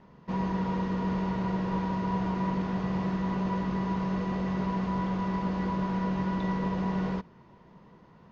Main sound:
pump